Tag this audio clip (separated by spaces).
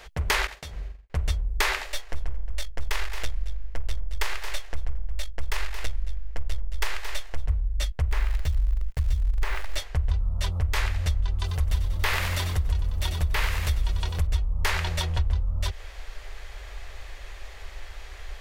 bass claps classic drums hip hop kick loop old rap sample school